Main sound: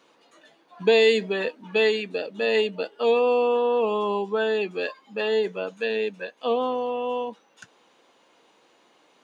sigh